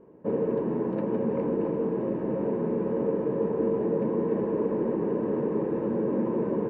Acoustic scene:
car